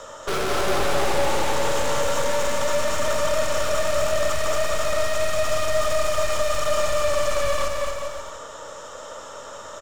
breath grp shk1 tmty1
Just some examples of processed breaths form pack "whispers, breath, wind". This is a granular timestretched version of the breath_group_shocked1 sample.
air, granular, noise, tension, wind, shocked, shock, suspense, breath, processed